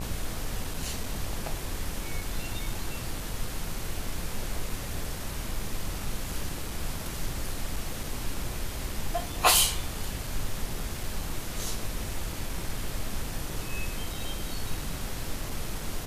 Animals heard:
Hermit Thrush